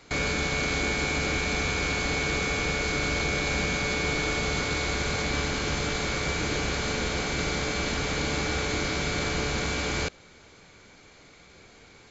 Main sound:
pump